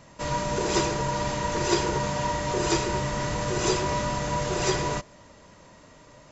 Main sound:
slide rail